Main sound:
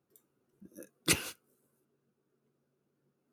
sneeze